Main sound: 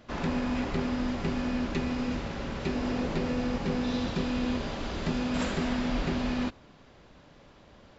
slide rail